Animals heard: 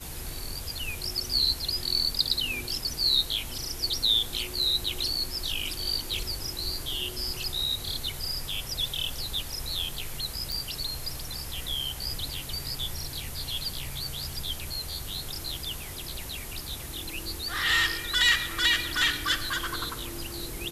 Erckel's Francolin, Eurasian Skylark